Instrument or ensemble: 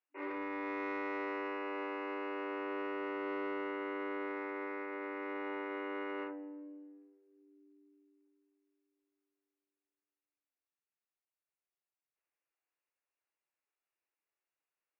cello